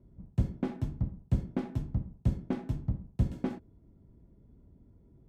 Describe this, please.
odd time beat 120bpm-04
odd time beat 120bpm